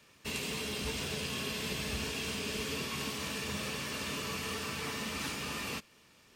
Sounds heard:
toilet flushing